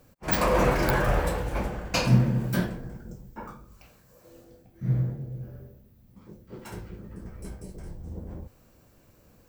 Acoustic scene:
elevator